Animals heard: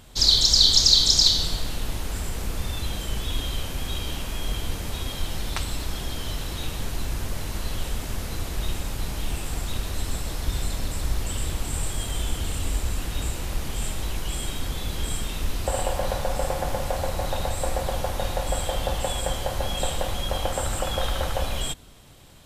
Blue Jay, Dark-eyed Junco, Ovenbird, Red-eyed Vireo, Unknown, Yellow-bellied Sapsucker